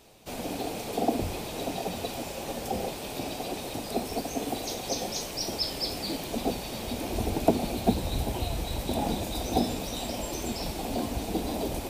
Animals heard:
Brown Woodland-Warbler, Eastern Double-collared Sunbird